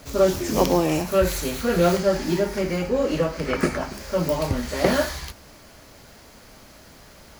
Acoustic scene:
crowded indoor